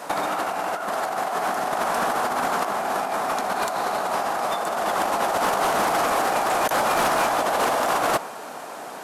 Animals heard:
American Crow